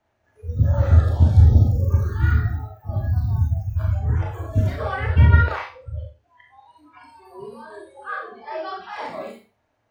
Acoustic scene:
park